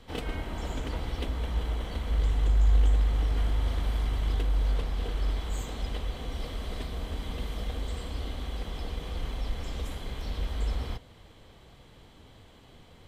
marv sound mix 2
As sound mix 1, except with the addition of toaster by Dobroide, and baking bacon by WIM